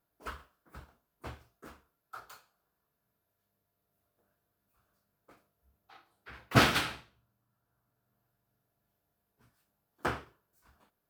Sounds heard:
footsteps, light switch, wardrobe drawer open close